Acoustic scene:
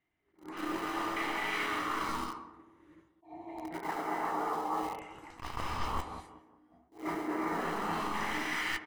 restroom